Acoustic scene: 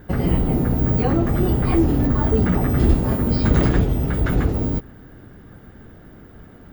bus